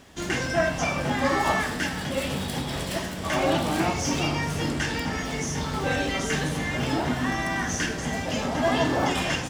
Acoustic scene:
restaurant